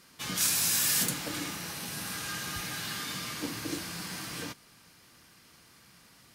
The subtle sounds of a lazer cutter
factory, field-recording, industrial, industry, lazer-cutter, machinery